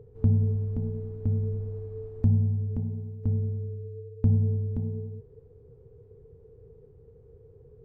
RACCA Guillaume 2019 2020 drumtunnel
I took a sinusoidal curve that I duplicated. I phased the second curve with parameters of: phases 18. I added the reverberation on the second track: reducing the treble tones to 5, the tones bass at 50 and pushing the reverb to 90. Then I added echo to both tracks. I added a noise track that I wanted to embellish to give the impression of a sound when outside. It makes you think of the sound of the air. For that, I modified the reverberation of the noise that I pushed to 85 then I modified the bass and treble sound. I changed the bass to -30 dB and treble to -25 dB. Finally I changed the output acute to 20 dB. The sound is reminiscent of a siren, an alarm outside.
I added another sinusoidal track that starts at 5 seconds, cuts at 10 seconds then returns to 15 seconds until the 19th seconds. It increases the amplitude of the sound.
I added bass rimset that add a drum effect to the sound.
air, ambiant, drum, scary, sound, tunnel, war, wind